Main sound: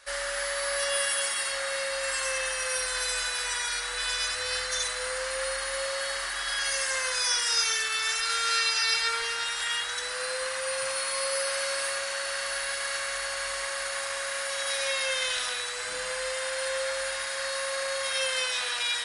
power saw